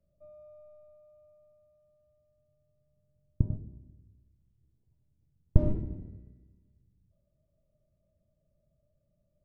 Heavy Steel Pipe 01 Under Water
The file name itself is labeled with the preset I used.
Original Clip > Trash 2.
cinematic, clang, distortion, drop, hit, horror, impact, industrial, metal, metal-pipe, percussion, resonance, ringing, scary, sci-fi, smash, steel, steel-pipe